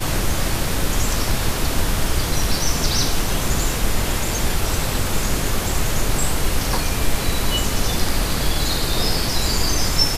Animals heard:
Black-capped Chickadee, Hermit Thrush, Magnolia Warbler, Winter Wren